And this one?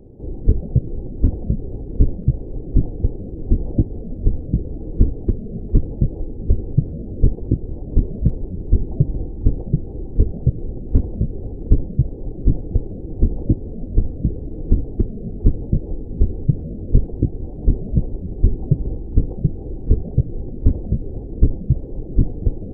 Heartbeat Mono 80 BPM
80bpm, heart, heartbeat, human, mono, processed, stethoscope